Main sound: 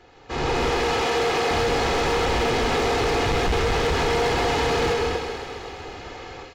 fan